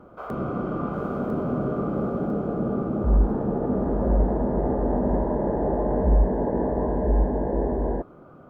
Decrease Detents
A clash cymbal turned down to 10 bpm, repeated on different tones depending on my mood and a triple osc was added
effects: massive delay and reverb, echo and a compressor
odds, deep, glitch, sorrow, bass, cavern, triple, darkness, black, fx, effect, synth, space, echo, cav, cavernous, delay, subwoofer, evil, shape, reverb, osc, sub, dull, ambient